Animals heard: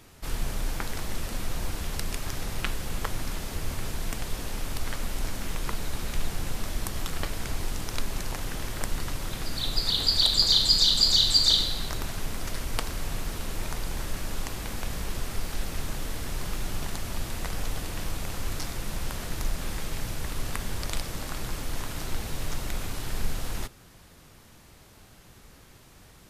Ovenbird